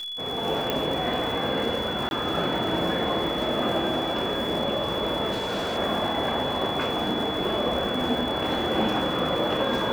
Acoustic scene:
crowded indoor